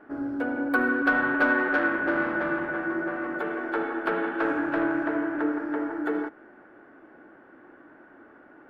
Some clicks & cracks here.. Kontakt 5 has been giving me some performance issues lately.
Guitar Passage (90 BPM_ E Minor) by SSS_Samples
License -
Over the city Piano theme by EKVelika
License -
License -
kick 2 psy by brudelarge
License -
Spyre Break 27 by eryps
License -
dance, stab, reverb, recording, delay, loop, synth, effect, atmosphere, trance, space, loopmusic, drums, music, ambient, electronic, pad, sound, piano, Mix